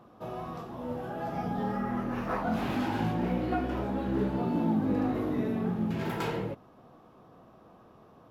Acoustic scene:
cafe